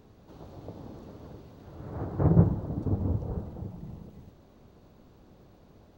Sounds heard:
thunder, thunderstorm